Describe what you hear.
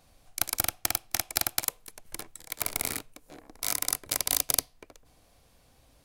hamp rope creaks
hammock swinging on the hemp rope thrown over the wooden beam…recorded on Zoom H4n
creaks, hamp, rope, swing